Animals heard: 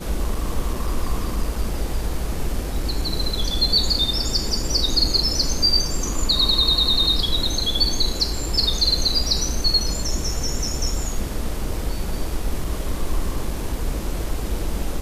Black-throated Green Warbler, Hairy Woodpecker, Winter Wren, Yellow-rumped Warbler